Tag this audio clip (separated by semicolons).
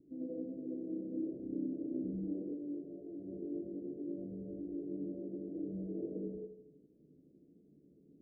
choir; tape; chop; reel-to-reel